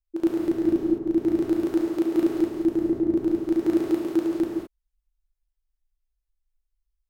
Volume oscillation3
A volume oscillation.
noise, synthesized